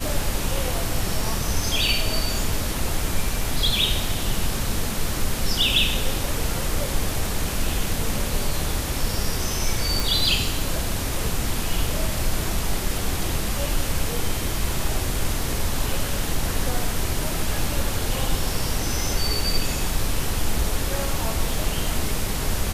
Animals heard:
Black-throated Green Warbler, Red-eyed Vireo